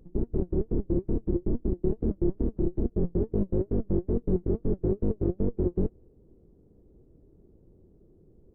080bpm SynthLoop
080bpm, Loop, Synth